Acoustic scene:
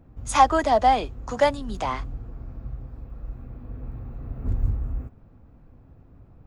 car